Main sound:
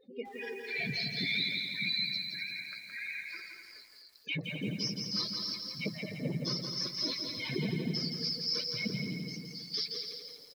sniff